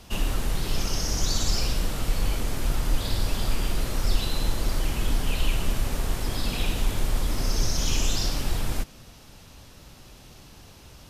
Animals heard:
Black-throated Green Warbler, Northern Parula, Red-eyed Vireo